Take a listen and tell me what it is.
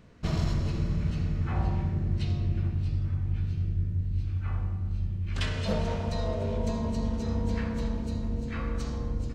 A brief abstract soundscape using acoustic material recorded live in Kontakt and then processed in an audio editor.